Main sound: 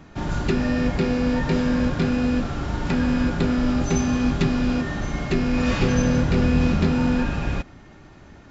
slide rail